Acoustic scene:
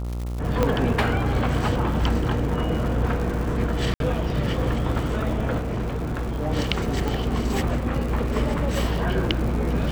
crowded indoor